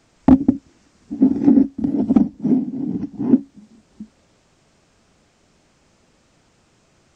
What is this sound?
Stone Metal Dragging
Rock and metal scraping and dragging along.
metal, rocks